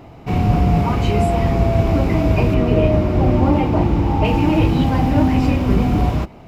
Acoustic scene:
subway